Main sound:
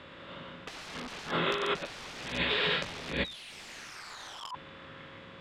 throat clearing